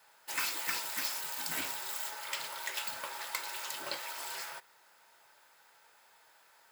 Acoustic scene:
restroom